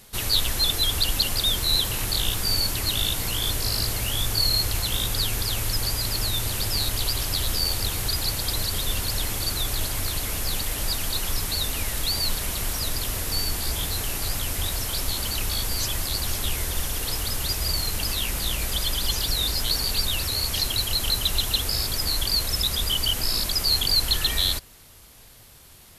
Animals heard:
Erckel's Francolin, Eurasian Skylark